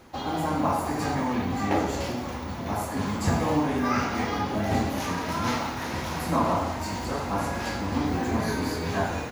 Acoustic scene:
crowded indoor